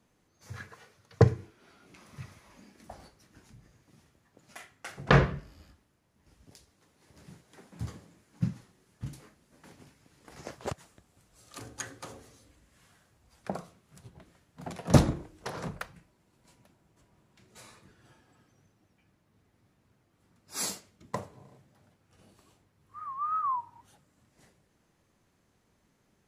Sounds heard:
footsteps, wardrobe drawer open close, window open close